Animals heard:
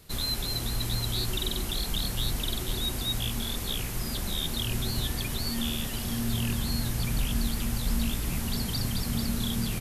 Eurasian Skylark